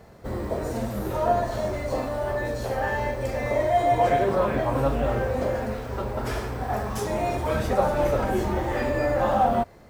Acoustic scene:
cafe